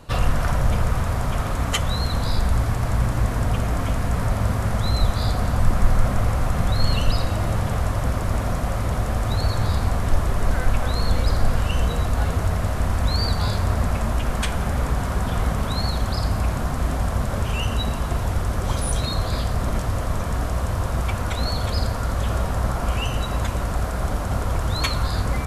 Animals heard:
Common Grackle, Eastern Phoebe, Red-winged Blackbird